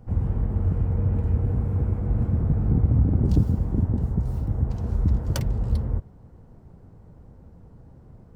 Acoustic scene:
car